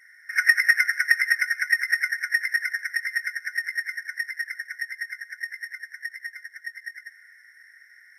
Trance Loop 3
Serum Pluck more punch